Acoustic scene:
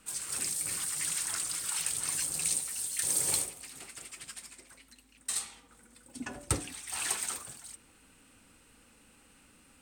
kitchen